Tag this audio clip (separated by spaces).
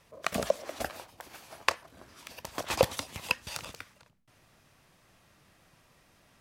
object box recording unprocessed